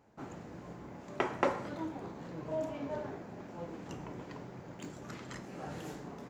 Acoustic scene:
restaurant